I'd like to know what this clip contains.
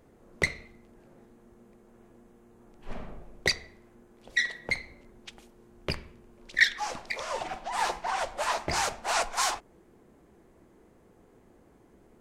Squeaky Shoes
shoes squeaking on a kitchen floor.
floor, squeaky, kitchen